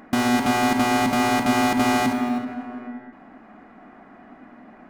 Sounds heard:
alarm